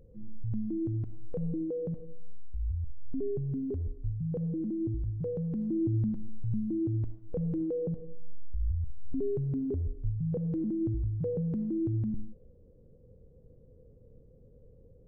estudos e divertimentos diversos ao pd.